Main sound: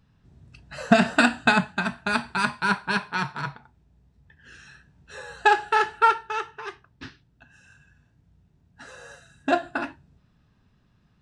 laughter